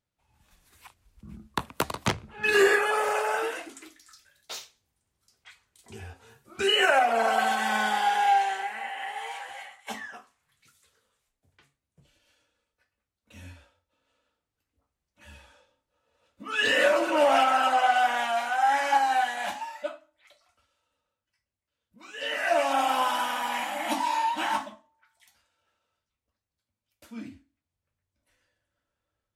Content warning
I’m always chuckling at characters who vomit in shows because they usually just cough and spit up. Mine action is quite loud, violent, and rough. There’s really no way to do this stealthily.
ill, vomit, Natsot, sick, vomiting